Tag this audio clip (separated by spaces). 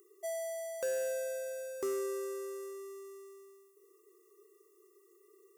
bell chime ding microphone pa ping ring